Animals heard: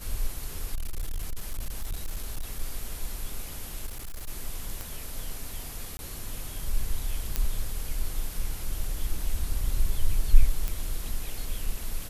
Eurasian Skylark